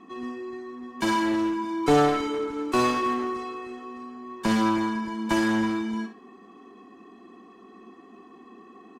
Very simple synth melody loop. Add delay, reverb and some sort of movement on it like with Gross Beat.